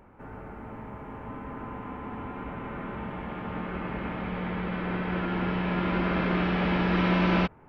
tension build
A sound created for a dramatic build in tension. Created by reversing and layering a number of percussion sounds.